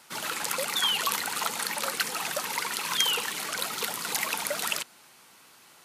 A recording from my iPhone of a River in the Cordoba´s Sierras in Argentina, you can hear some birds to on the background.
Grabación realizada con mi Iphone de un rio de las Sierras en Argentina, se pueden escuchar algunos pájaros en el fondo.